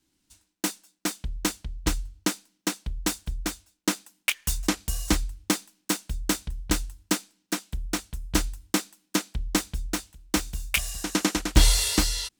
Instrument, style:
drum kit, soul